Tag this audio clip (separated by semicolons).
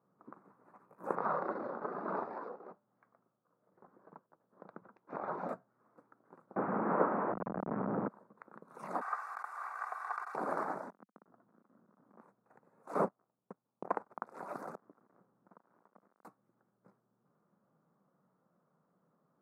Ripping; Paper; thin; Rip